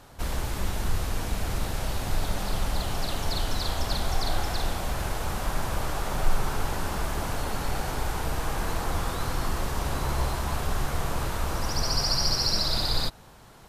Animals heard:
Eastern Wood pewee, Ovenbird, Pine Warbler